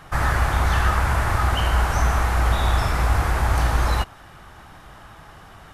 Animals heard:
Gray Catbird